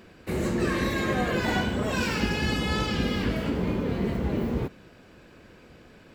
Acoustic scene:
subway station